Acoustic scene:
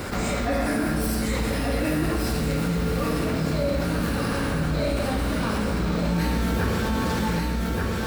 cafe